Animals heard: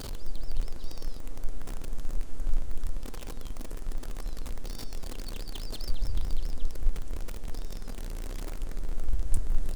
Hawaii Amakihi